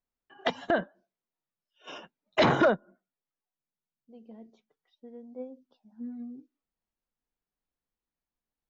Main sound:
cough